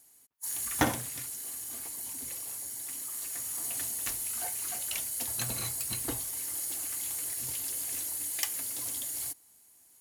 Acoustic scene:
kitchen